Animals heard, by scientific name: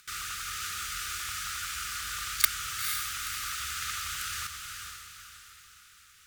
Poecilimon tessellatus